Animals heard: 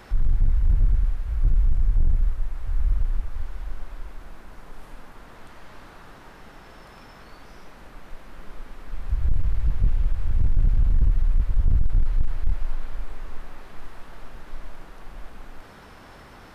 Black-throated Green Warbler